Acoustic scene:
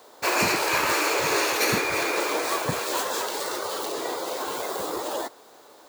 residential area